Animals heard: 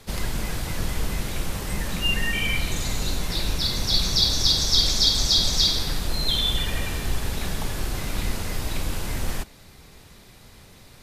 Ovenbird, White-breasted Nuthatch, Wood Thrush